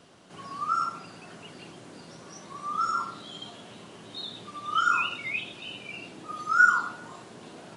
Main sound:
bird chirp